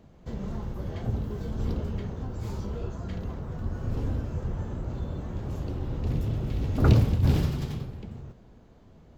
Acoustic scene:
bus